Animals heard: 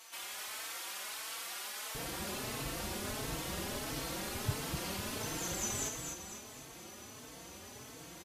American Redstart